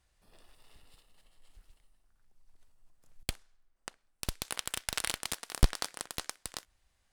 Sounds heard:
fireworks, explosion